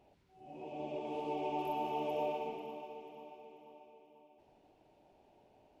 Recorded and edited my friend's wonderful choir.
•Credit as Patrick Corrà
•Buy me a coffee
angelic, cathedral, chant, church, epic, monk, sacred